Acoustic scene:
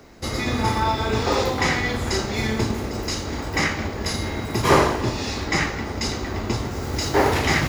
cafe